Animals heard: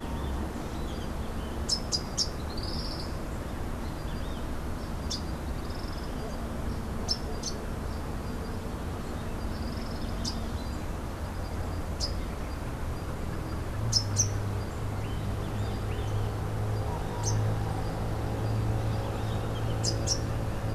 Rufous-capped Warbler